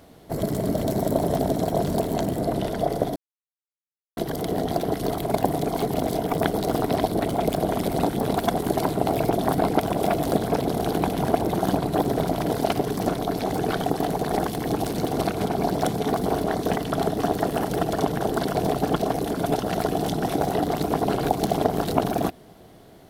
Household - Kitchen - Water Boiling
close up recording of boiling water on an electric hob.
cook, kitchen, water-boiling, water, pot, cooking, stove, kettle, pan, boil, boiling